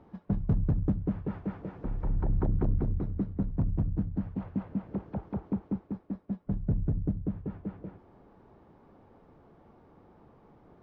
Wax Track: Industrial IDM Score Music
90s, warp records-esque industrial film score, for free use in videos, podcasts, commercials in more.